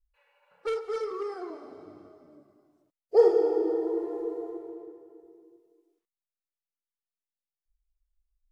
Distant howling pupper
My dog is very tiny, but his howl is pitch shifted with reverb. He looks like a grey fox but howls like a wolf. The sfx is distant howling wolf calls.
distant, howling